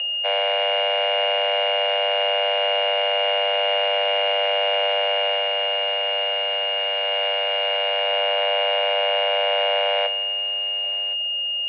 Electric buzz sound, recorded with a Zoom H1.
buzz, Electric, noise, hum, electronic, interference